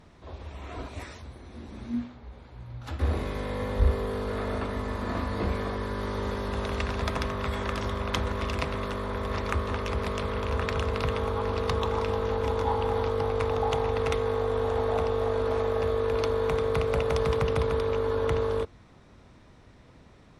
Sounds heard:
coffee machine, keyboard typing